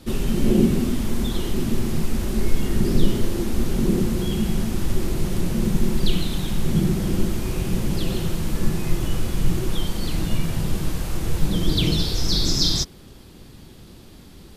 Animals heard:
Blue-headed Vireo, Hermit Thrush, Ovenbird